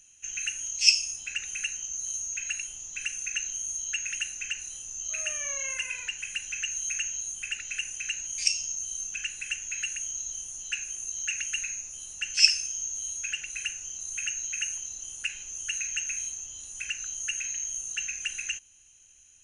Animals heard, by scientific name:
Dendropsophus minutus, Leptodactylus podicipinus, Physalaemus albonotatus